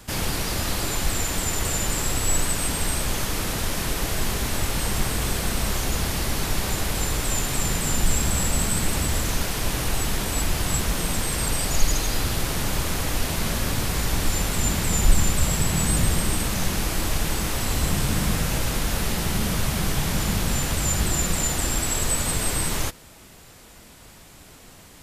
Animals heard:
Golden-crowned Kinglet, Mountain Chickadee, Yellow-rumped Warbler